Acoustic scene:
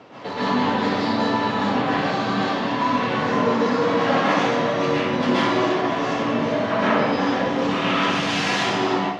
crowded indoor